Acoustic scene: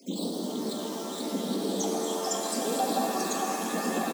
car